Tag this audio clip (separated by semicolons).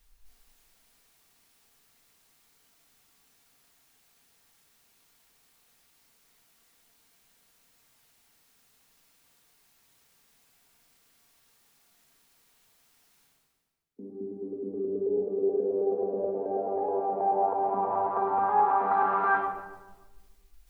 Acidline; Arp; Spire; Stem